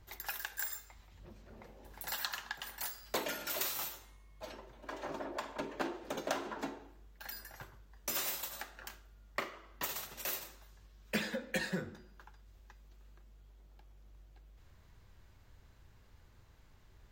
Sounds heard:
cutlery dishes